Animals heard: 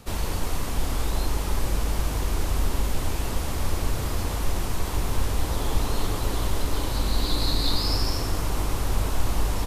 Black-throated Blue Warbler, Ovenbird